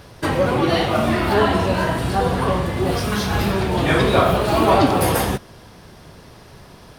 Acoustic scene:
restaurant